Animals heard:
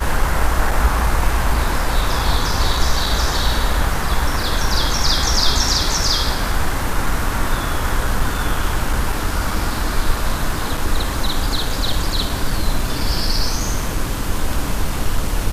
Black-throated Blue Warbler, Blue Jay, Ovenbird